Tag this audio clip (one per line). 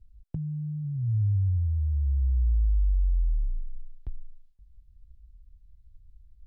down
off
power
sci
turn